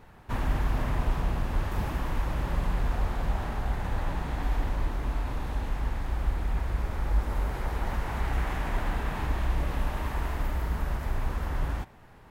Traffic few cars
20120116
traffic, seoul, field-recording, korea